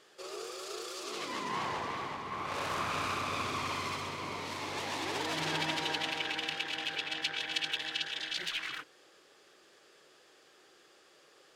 ESERBEZE Granular scape 20
16.This sample is part of the "ESERBEZE Granular scape pack 2" sample pack. 4 minutes of weird granular space ambiance. Science fiction from Nebula.
drone, effect, electronic, granular, reaktor, soundscape, space